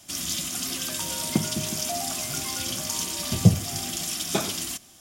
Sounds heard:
cutlery dishes, phone ringing, running water